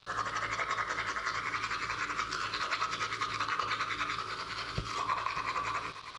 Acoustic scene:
restroom